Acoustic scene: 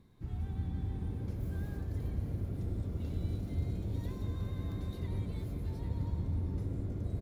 car